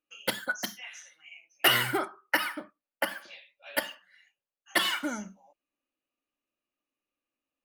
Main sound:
cough